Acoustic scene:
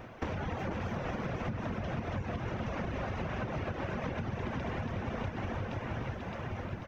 bus